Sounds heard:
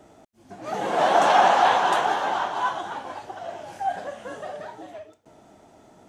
crowd, laughter, human group actions, human voice